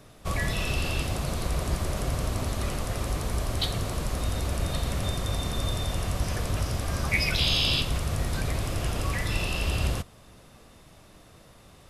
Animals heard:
Red-winged Blackbird, Song Sparrow